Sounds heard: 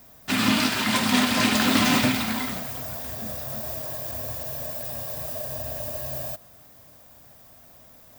running water, toilet flushing